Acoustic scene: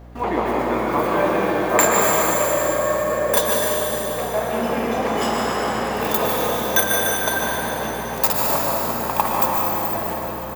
restaurant